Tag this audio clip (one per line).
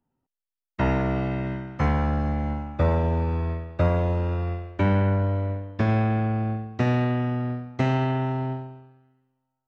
piano
c
scale
major